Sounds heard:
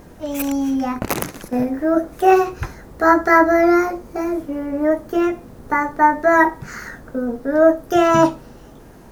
singing, human voice